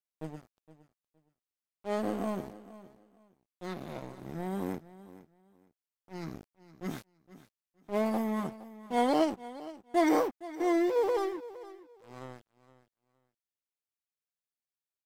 Dungeon of a asylum
Voices I made for a school project.